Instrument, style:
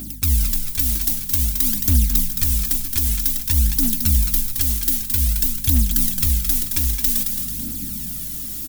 drum kit, rock